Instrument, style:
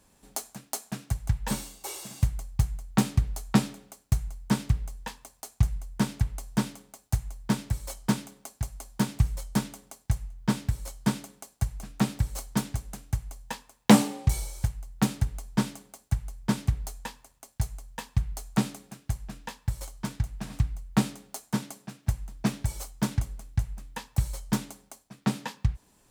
drum kit, funk